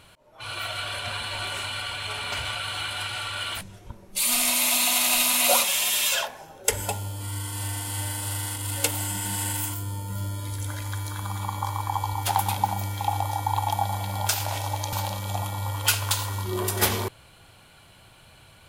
a coffeemachine grinding beans and producing coffee with milkfoam